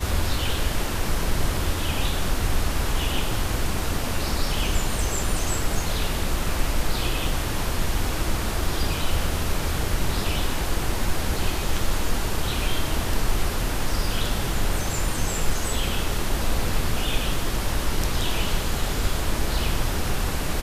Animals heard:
Blackburnian Warbler, Red-eyed Vireo